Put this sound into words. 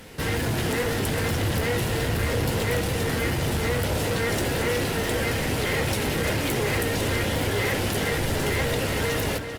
Frogs outside my compound, croaking in the artificial mote surrounding the community square.